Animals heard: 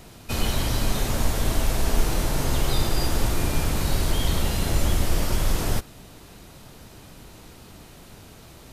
Blackburnian Warbler, Hermit Thrush, Red-eyed Vireo